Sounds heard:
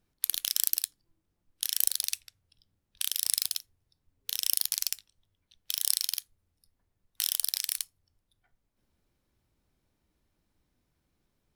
ratchet and pawl, mechanisms